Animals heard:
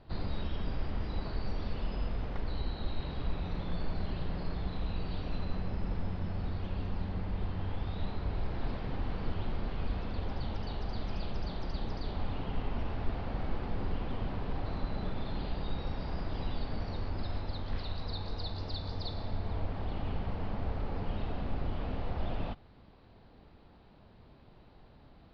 Chestnut-sided Warbler, Eastern Wood pewee, Ovenbird, Red-eyed Vireo, Winter Wren